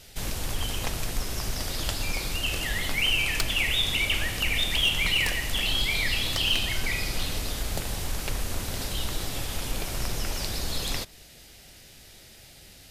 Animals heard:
Chestnut-sided Warbler, Mourning Warbler, Red-eyed Vireo, Rose-breasted Grosbeak